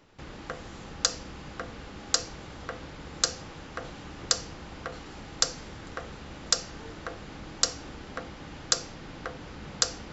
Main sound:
valve